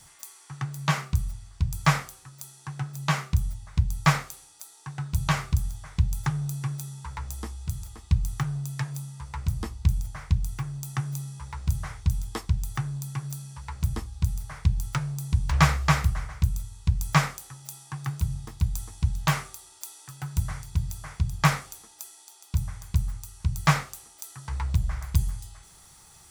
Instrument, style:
drum kit, afrocuban